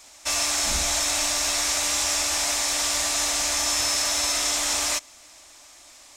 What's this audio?
iphone recording of wood milling a door